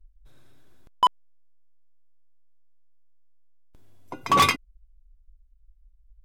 Glass Spirit bottles clanking
stereo, running, catering, field-recording, water